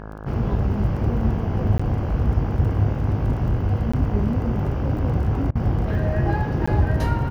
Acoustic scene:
subway